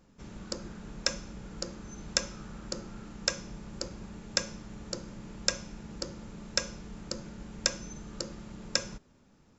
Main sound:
valve